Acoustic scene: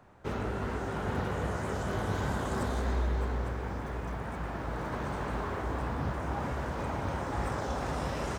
street